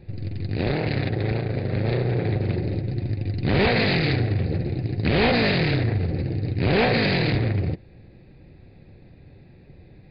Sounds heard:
accelerating and revving and vroom, engine